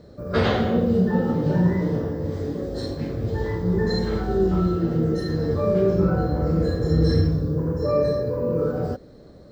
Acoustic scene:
crowded indoor